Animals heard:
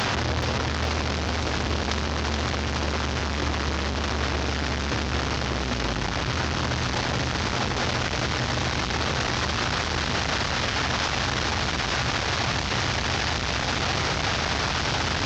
American Crow